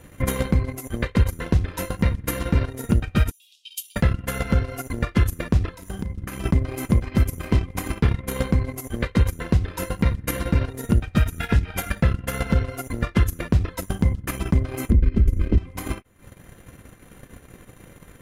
Game win screen background music
This Audio track was created with Apple Garageband back in 2013.
It was part of a game I made for my bachelors thesis.